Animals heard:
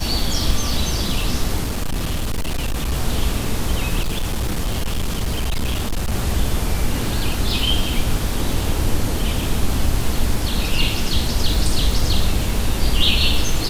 Indigo Bunting, Ovenbird, Red-eyed Vireo